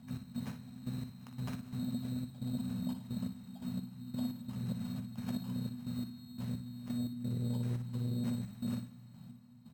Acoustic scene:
residential area